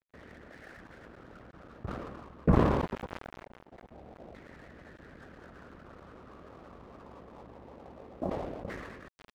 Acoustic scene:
residential area